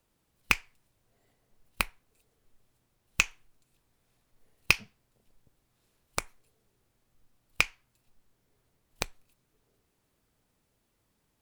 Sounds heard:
hands